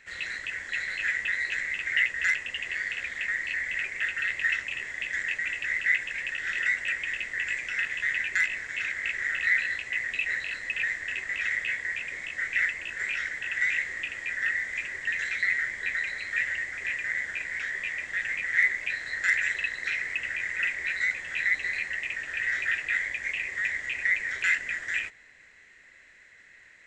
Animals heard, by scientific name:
Boana bischoffi, Boana faber, Boana leptolineata, Scinax perereca, Sphaenorhynchus surdus